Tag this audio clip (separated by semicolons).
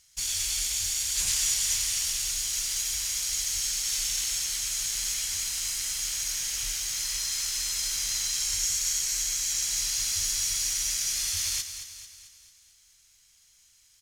Gas; Pressure